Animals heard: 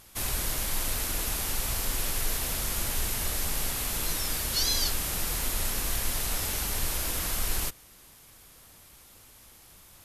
Hawaii Amakihi